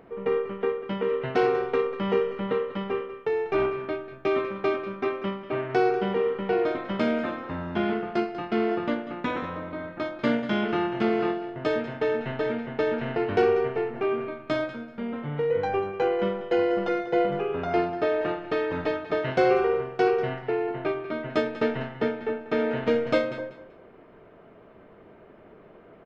Song1 PIANO Do 4:4 120bpms
120, beat, blues, bpm, Chord, Do, HearHear, loop, Piano, rythm